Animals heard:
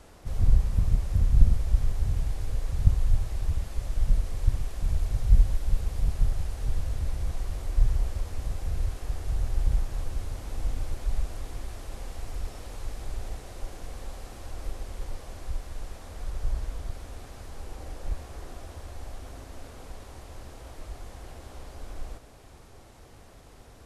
unidentified bird